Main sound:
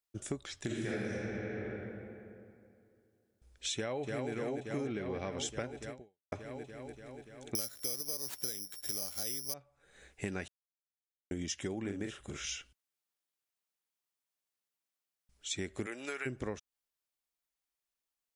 speech